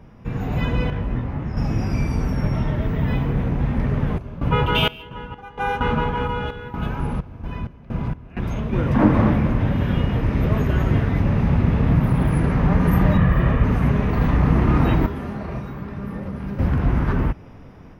New York City Filmset
Recorded 2006 in New York City on a film set of the movie "i am legend".
New-York, City, Traffic, Street, Film